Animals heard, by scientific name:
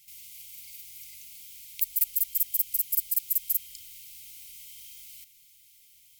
Sepiana sepium